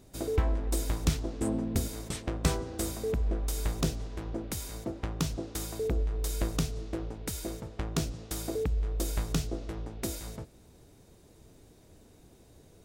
Electronic music track X1.